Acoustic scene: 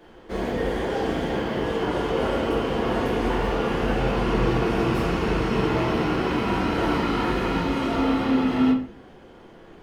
subway station